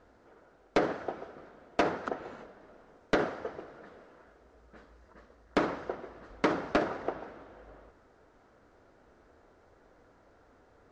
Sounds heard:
fireworks, explosion